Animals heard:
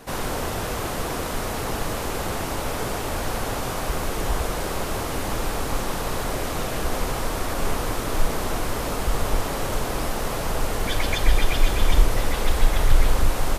Steller's Jay